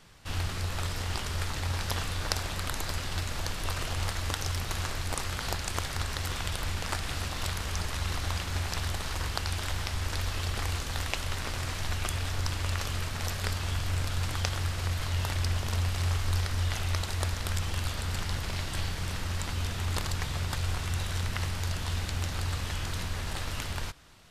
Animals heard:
Red-eyed Vireo